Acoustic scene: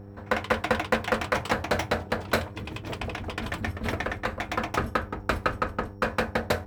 kitchen